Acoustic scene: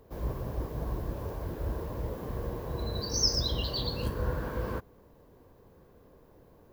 park